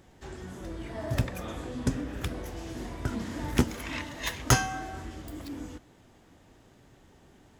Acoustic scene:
restaurant